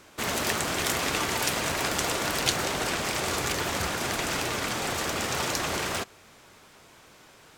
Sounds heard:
rain, water